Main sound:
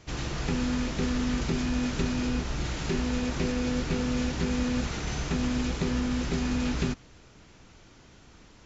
slide rail